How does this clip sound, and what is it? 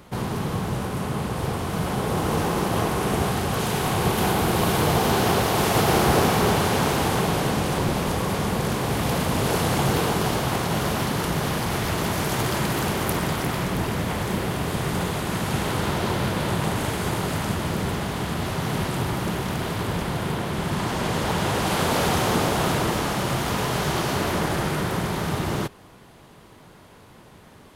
Indian Ocean - Waves
Recorded at Kenya, Mombasa, Shanzu Beach on a windy day in July 2012. Sound of waves in a medium strength breeze and occasional bird voices. XY stereo recording with mics placed 10 meters from the water.
seaside, wind, beach, rumble, wave, breeze, field-recording, waves, water, coast, ocean, shore, sea